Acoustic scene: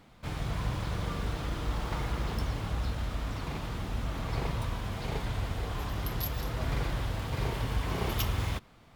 street